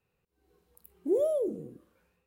52) Man intrigued
The sound of a man surprised / intrigued
foley, intriged